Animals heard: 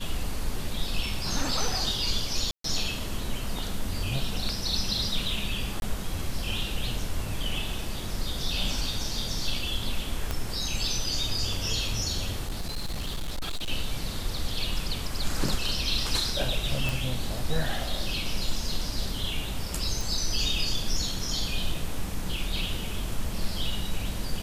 Indigo Bunting, Mourning Warbler, Ovenbird, Red-eyed Vireo